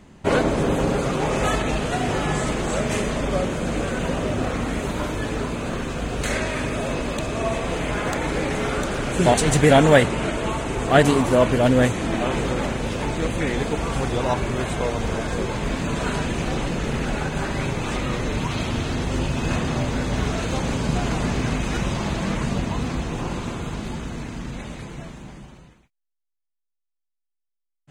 Gripen bombingrun1
This a simulated bombing run performed by the Swartkops aAFB in Pretoria South Africa. Recorder used: Philips DVT5000-00
air-force, artillery, bang, boom, Jet, Military, South-africa